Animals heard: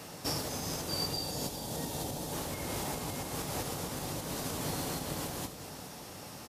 Black-throated Green Warbler, Blue Jay